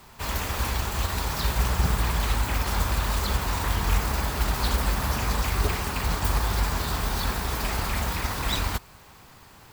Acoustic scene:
park